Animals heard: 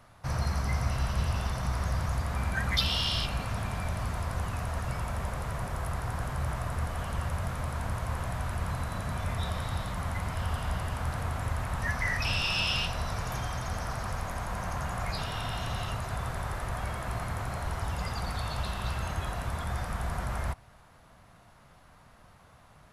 Blue Jay, Red-winged Blackbird, Swamp Sparrow